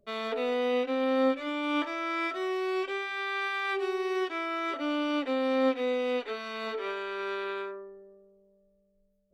Violin - G major
Part of the Good-sounds dataset of monophonic instrumental sounds.
instrument::violin
note::G
good-sounds-id::6295
mode::major
violin, scale, Gmajor, good-sounds, neumann-U87